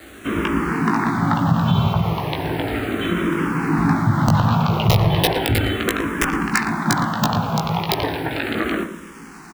Rain, car, steps
rainy day, cars moving and steps